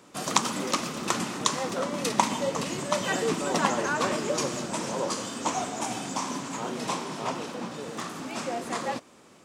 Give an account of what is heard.
20110220 passing.cart
a horse cart passes and people talk in background. Recorded at the Plaza de Jeronimo Paez (Cordoba, S Spain) with PCM M10 recorder internal mics